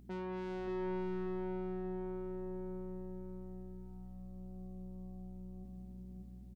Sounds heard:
bass guitar, guitar, plucked string instrument, musical instrument, music